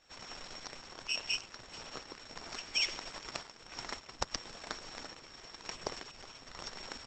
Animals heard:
Iiwi